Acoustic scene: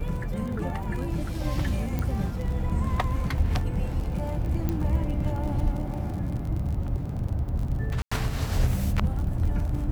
car